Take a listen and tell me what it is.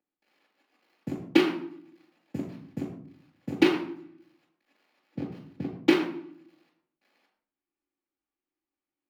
Taken from a our On road Bruce project, made to go along with a slap base line. Mixed nicely